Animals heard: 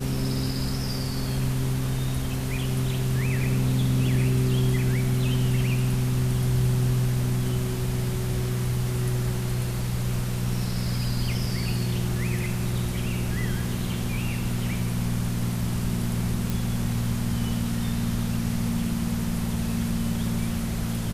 Black-headed Grosbeak, Orange-crowned Warbler